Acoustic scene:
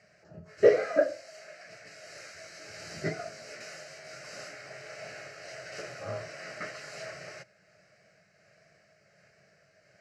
restroom